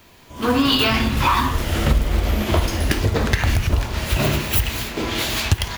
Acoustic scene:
elevator